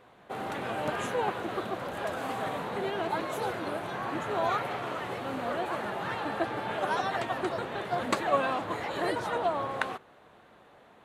korea baseball
In the baseball-Stadium in Gwangju, Korea. A Game between KIA Tigers and the Team of LOTTE.
applauding, clapping, sport, game, binaural-recording, claps, field-recording, people, cheering, baseball, shouting, clap, cheers, applause, shout, applaud, crowd, audience, fans, group, cheer